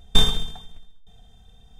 An electronic percussive stab. A burst of distorted noise. Created with Metaphysical Function from Native Instruments. Further edited using Cubase SX and mastered using Wavelab.